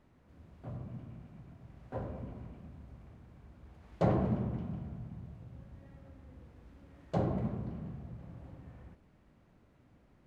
Staircase metal rumble
rumble, impact, metal